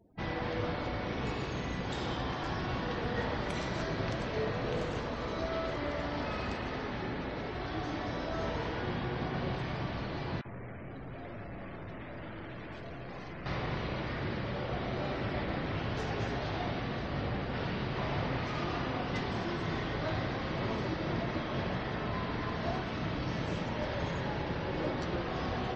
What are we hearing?
BenCarlson&MattPrince MallRecording Sat 4.2 #4
Recorded on the first floor bench in North Park Mall on Saturday, April 2, 2011 at 11:45 AM
Temporal Density: 5
Polyphony Density: 3
Business: 4
Order(0) to Chaos(10): 4